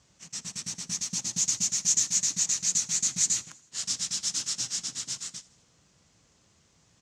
Dedos deslizándose sobre papel